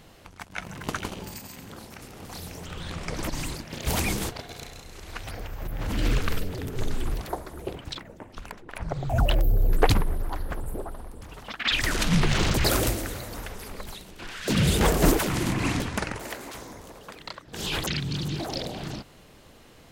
what if you could plant a pair of bionic ears on a chain of dust particles in the air and amplify that? this is a sound collage attempt to simulate the hearing-view of dust particles while they're being lifted and blown by the wind. done mainly with various spectral transformations of pinknoise, feedback and contact-mic recordings. sound sources were processed with granular time-stretching, spectral filtering, spectra-multiplication, reverb and pitch shifting.
processed, field-recording, competition, wind, feedback, granular